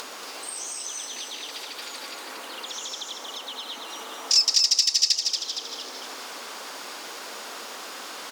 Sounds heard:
bird, wild animals, animal